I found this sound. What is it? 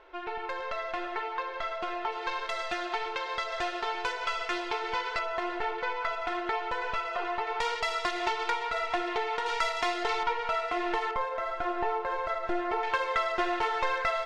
key arp loop 135
cool arp synth
arp, arpeggiated, arpeggio, synth, synthesizer